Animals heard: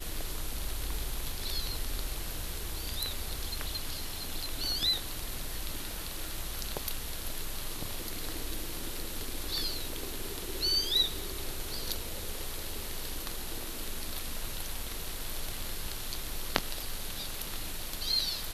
Hawaii Amakihi